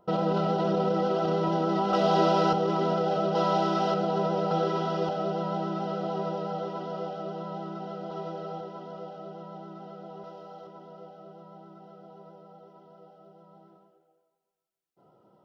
Four-voiced choral chant. Made on a Waldorf Q rack.
atmospheric, chant, choir, choral, ethereal, synthesizer, synthetic, voices, waldorf